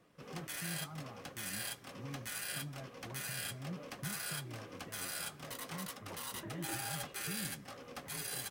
cash register printout
A cash register prints out receipts for the day. There's a bit of low background voices. Recorded with Sennheiser 416 to Fostex PD-6.
business-ambience, cash-register, continuous, field-recording, machine, mono, printout